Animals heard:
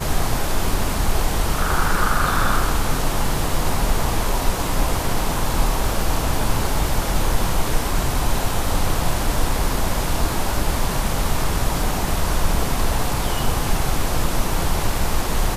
Hairy Woodpecker